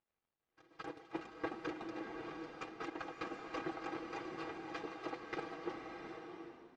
A soldier running with his gear through an open field.
sound, sfx, soundeffect